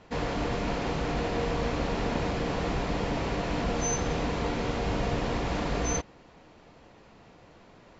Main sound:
fan